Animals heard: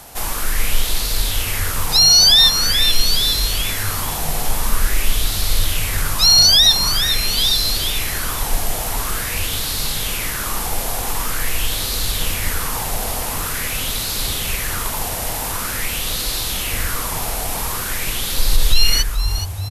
Hawaii Amakihi